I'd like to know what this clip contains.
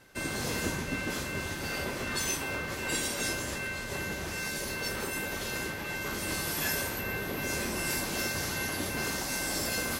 Freight Train Crossing
A perfect “freight train passing” sequence. A complete approach and departure starting with crossing alarm, and a few train whistles growing in loudness. The train was about 80 cars long. Listen all the way to the end to hear the bell stop as the train passes into the distance. Listen carefully and you can also hear the traffic blocking arm rising up. I got lucky here. I was in just the right place at the right time. Recorded on a Zoom H2 in Fort Langley, British Columbia, Canada.